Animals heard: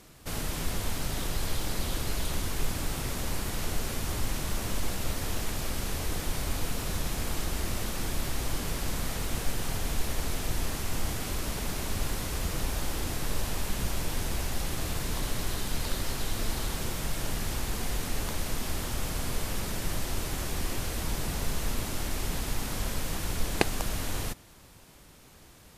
Ovenbird